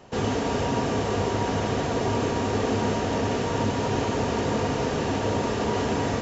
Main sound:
fan